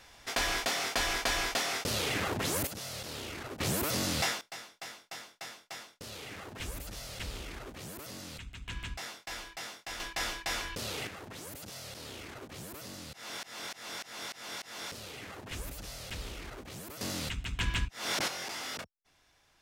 Guitar synth vst from Slayer 2 VST, using a amp modeller VST (crunch ohm i believe), and coldfire distortion VST, used dblue's Glitch VST, FL7XXL used as a VST host. made this for a pile of samples i've given out for projects and nothing has come out of them, so i'm giving it out to everyone and anyone now. 100 BPM. supposed to be the beginning of the loop sequences i made. rendered it all as one loop in case I forgot any samples as one-shots